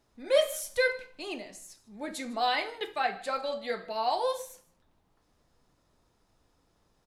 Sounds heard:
female speech and woman speaking, yell, speech, human voice, shout